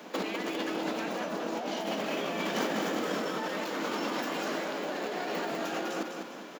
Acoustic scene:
crowded indoor